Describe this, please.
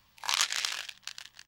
pills in a jar 01 shuffle 04
jar of pills shaken.
shake, noise, one-shot, bottle, pills